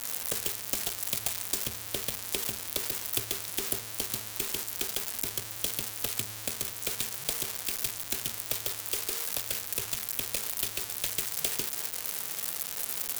Pounding Tire fast
Hands hitting top of tire--like a horse running
pounding, bicycle, horse-running, fingers, whirr, wheel, spinning-wheel, spinning, hand, rhythm, bike